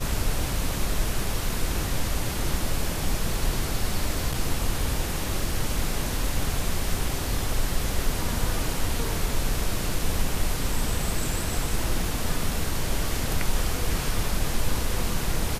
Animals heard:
Golden-crowned Kinglet